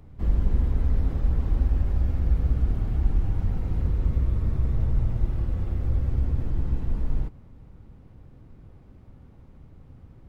As per the other "bigwave to shallow" sounds, but stretched a bit using Paulstretch in Audacity.